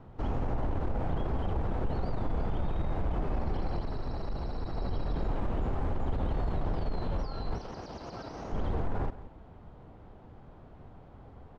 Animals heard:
Black-throated Blue Warbler, Blackburnian Warbler, Eastern Wood pewee, Pine Warbler, Red-eyed Vireo